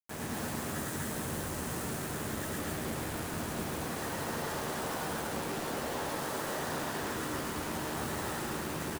walkdeepsand wavesandwater
walking at a medium speeding in an ocean side park
beach, feet, footsteps, ocean, steps, walking, water